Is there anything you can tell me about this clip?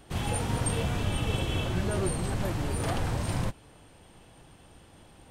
traffic heavy traffic circle roundabout by market throaty cars motorcycles mopeds and people Kampala, Uganda, Africa 2016
traffic, circle, city, heavy, cars, Uganda